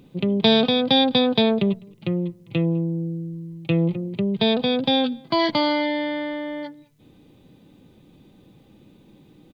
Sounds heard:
electric guitar, guitar, plucked string instrument, musical instrument, music